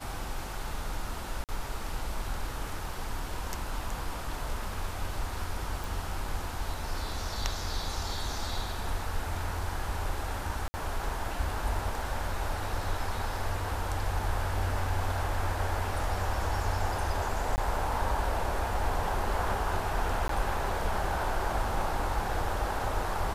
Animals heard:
Blackburnian Warbler, Ovenbird